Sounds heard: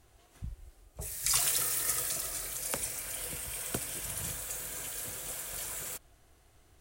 running water